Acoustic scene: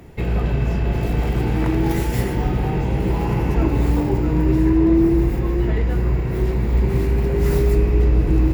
subway